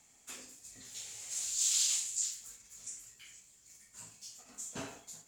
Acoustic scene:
restroom